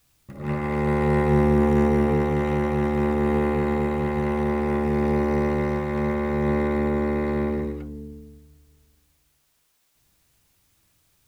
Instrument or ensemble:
cello